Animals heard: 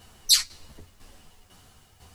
Black-headed Saltator